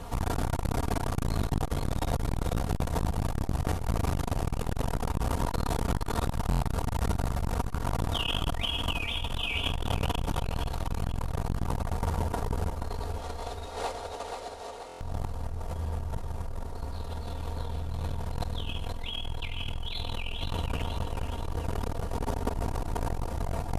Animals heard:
Red-winged Blackbird, Scarlet Tanager